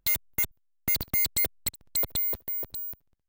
simple but lovely bleepstaken from vectrave an experimental virtual synthesizer by JackDarkjust compressed and equalized[part of a pack called iLLCommunications]
fx, bleep, tlc, computer